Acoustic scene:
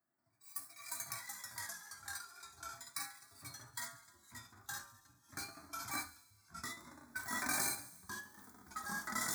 kitchen